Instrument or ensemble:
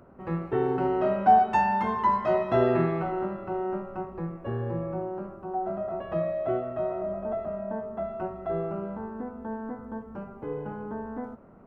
solo piano